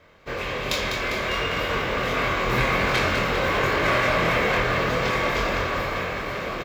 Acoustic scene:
subway station